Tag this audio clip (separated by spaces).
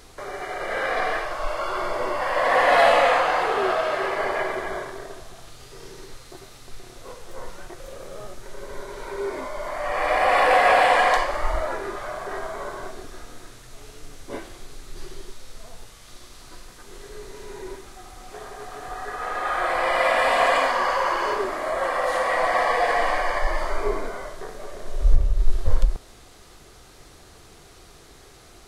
fighter howler jungle monkey star tie wars